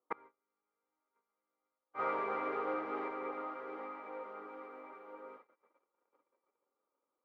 A luscious pad/atmosphere perfect for use in soundtrack/scoring, chillwave, liquid funk, dnb, house/progressive, breakbeats, trance, rnb, indie, synthpop, electro, ambient, IDM, downtempo etc.
luscious, evolving, house, 130-bpm, atmosphere, ambience, pad, liquid, melodic, effects, progressive, wide, long, reverb, 130, dreamy, soundscape, morphing, expansive